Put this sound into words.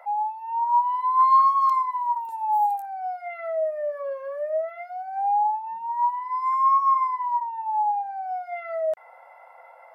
sonido ambulancia grabado en calle
19, calle